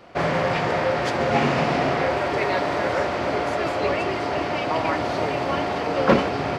Kiosk at an amusement park in San Francisco 2009 (SF Ca. USA.)
field-recording, fair, san-francisco, rides, park, fun, california-history, san-francisco-bay, carnival, pier-39, history, amusement, purist